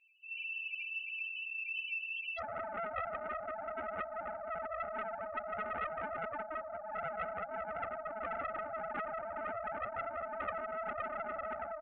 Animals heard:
Golden-crowned Kinglet, Hermit Thrush